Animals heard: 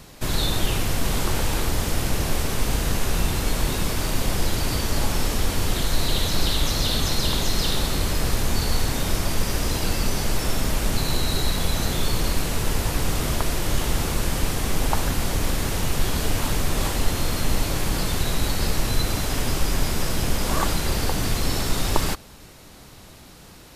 Blue-headed Vireo, Hermit Thrush, Ovenbird, Winter Wren